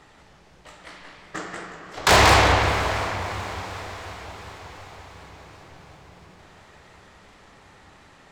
Door Smash 1
Door slamming shut. A heavy door falls closing shut on its own at HTW Berlin.
Recorded with a Zoom H2. Edited with Audacity.
doors, denied, htw-berlin, slamming, berlin, shut, slam, metal, campus, school, shutting, field-recording, echo, bang, door, heavy, gate, banging, close, university, entrance, closing, htw, architecture